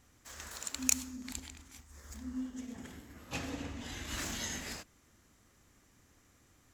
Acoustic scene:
elevator